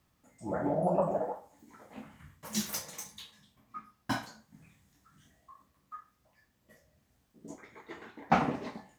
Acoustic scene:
restroom